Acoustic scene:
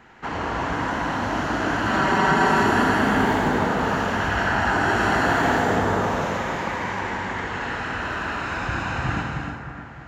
street